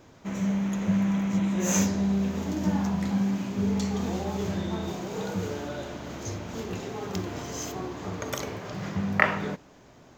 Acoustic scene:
restaurant